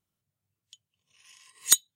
slow cut
Knife sounds recorded for your convenience. they are not the cleanest of audio, but should be usable in a pinch. these are the first folly tests iv ever done, I hope to get better ones to you in the future. but you can use these for anything, even for profit.